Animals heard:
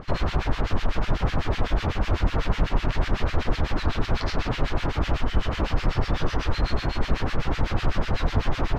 Black-throated Green Warbler